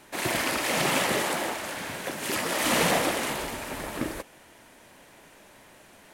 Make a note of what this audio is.
Sea Waves 03
beach, field-recording, sea, waves